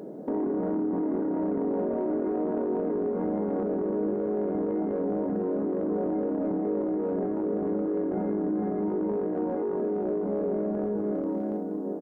hg s-piano penta down 1 smooth pad
pad, drone, evolving, warm, smooth, ambient, pentatonic